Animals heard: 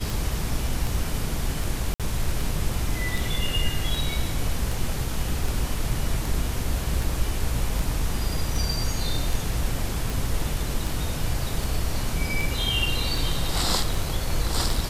Hermit Thrush, Winter Wren